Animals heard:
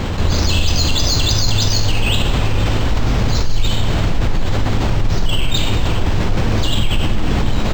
Black-and-white Warbler, Red-eyed Vireo